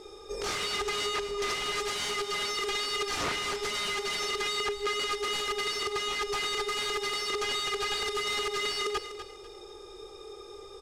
Tono Rugoso Corto
bohemia glass glasses wine flute violin jangle tinkle clank cling clang clink chink ring
ring, chink, clink, flute, jangle, bohemia, clank, tinkle, cling, clang, violin, glass, wine, glasses